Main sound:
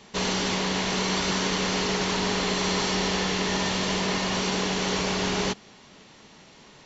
pump